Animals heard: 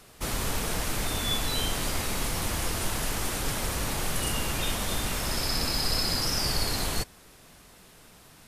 Hermit Thrush, Orange-crowned Warbler